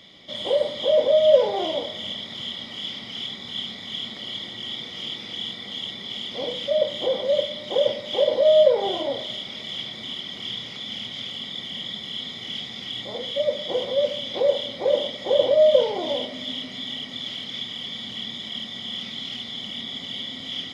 Heard a Barred Owl calling in my backyard. Grabbed my Zoom H4n with Audio-Technica AT897 shotgun mic and started recording. Did some minor equalization to soften the higher frequencies and roll off the low end.
Crickets are chirping in the background, a few other insects make some sounds. Soft droning of a couple planes flying by and vehicles from a highway about a mile away, but do not overpower the Barred Owl.
H4n, Zoom, Audio-Technica, barred, owl, night, bird, Barred-Owl, AT897, nature